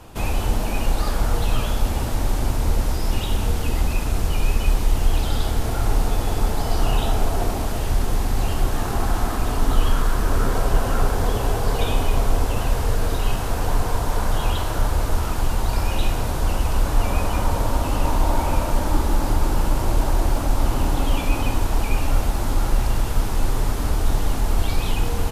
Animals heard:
American Crow, American Robin, Black-capped Chickadee, Red-eyed Vireo